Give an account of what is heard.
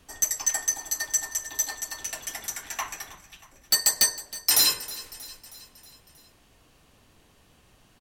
The sound of a hot drink being poured and stirred
coffee, pouring, tea